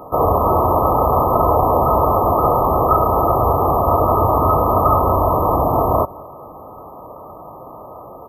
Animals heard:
American Crow